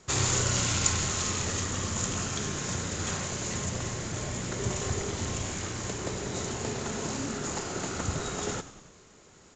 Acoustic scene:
residential area